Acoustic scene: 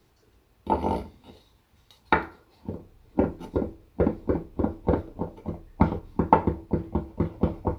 kitchen